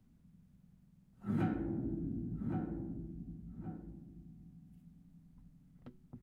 piano sfx 2
Small glissando down on the piano's strings.